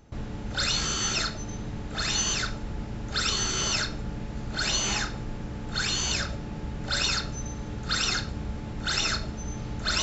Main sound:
slide rail